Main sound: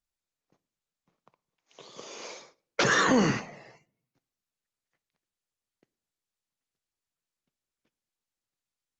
cough